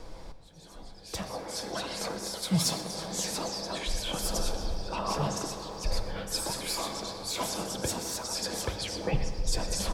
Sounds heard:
whispering, human voice